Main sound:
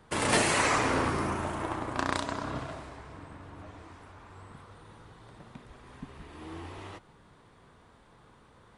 car